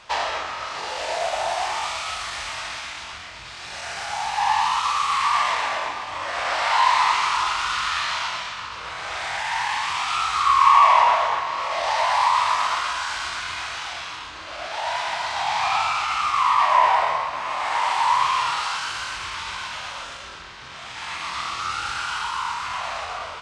Curtains Stretchedx14 OctDown EQverb
Had another go at stretching this sound:
There is definetely a screming ghost in there!
After my first attempt I decided that I should stretch it a bit more, so I went for 14x. Also shifted to one octave lower, EQed to remove the high frequencies and add a touch of echo and reverb.
After stretching 14x the sound was too long so I cut it to about 1/2 of the resulting size.
artificial, fear, ghost, horror, paulstretch, remix, scary, scream, spooky, strange, streched, voice